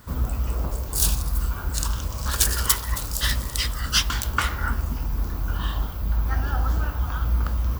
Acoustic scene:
park